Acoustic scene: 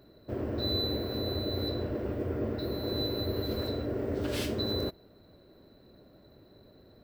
kitchen